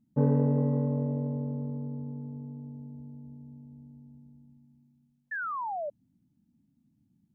A large metal pot suspended by a string is hit on the bottom with a dampened mallet, producing a resonant tone with a slight buzzy quality. (Recorded with a stereo pair of AKG C414 XLII microphones)
clang, gong, hit, impact, metal, metallic, percussion, pot, steel